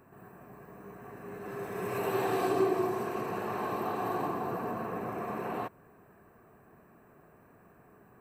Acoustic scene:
street